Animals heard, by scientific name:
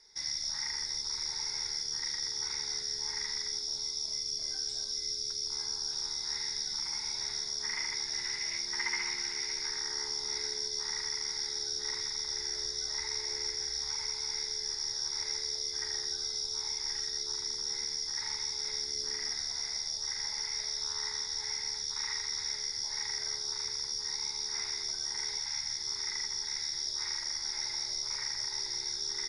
Boana albopunctata, Boana lundii